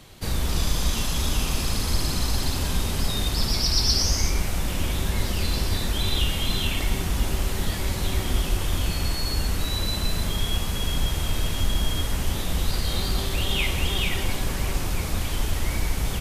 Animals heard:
Black-throated Blue Warbler, Eastern Wood pewee, Pine Warbler, Red Squirrel, Rose-breasted Grosbeak, Veery, White-throated Sparrow